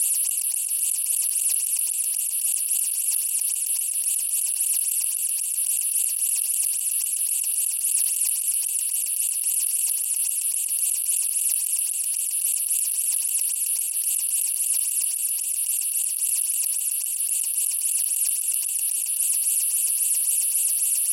watch-ticking-contact-mic
Recording of an automatic mechanical watch ( Breitling Chronomat GMT )ticking using a contact mic.
Breitling Chronomat GMT.
Oyster Contact Mic
Astbury, Breitling, Chronomat, GMT, automatic-watch, beat, clack, clock, clock-ticking, clockwork, mechanical-watch, passing-time, pulsate, pulse, running, tap, tapping, tic, tick, tick-tock, ticking, ticktock, time, timepiece, wall-clock, watch, watch-ticking